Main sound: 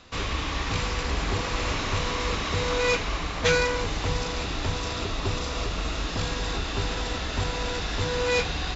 slide rail